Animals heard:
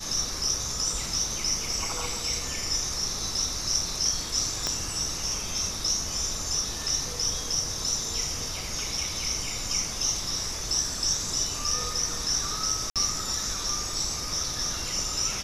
Black-throated Antbird, Thrush-like Wren, Undulated Tinamou, White-winged Becard, unidentified bird